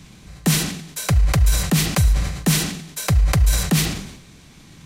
Just a drum loop :) (created with flstudio mobile)
drums, dubstep, loop, synth, beat, drum